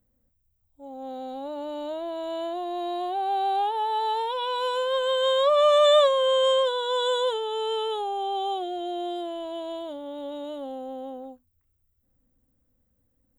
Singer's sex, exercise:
female, scales